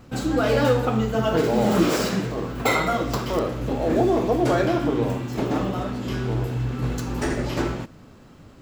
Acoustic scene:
cafe